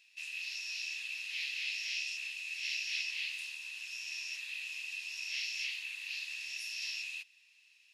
Insects at midnight recorded in a remote rural area on a Sony HiMD MiniDisc recorded using a Rode NT-4 stereo microphone covered with a Rycote windscreen.